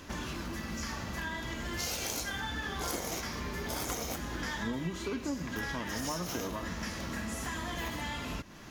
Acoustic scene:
restaurant